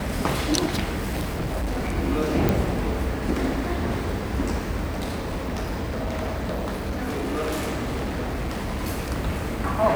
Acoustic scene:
elevator